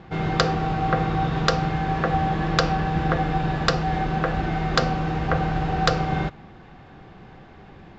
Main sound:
valve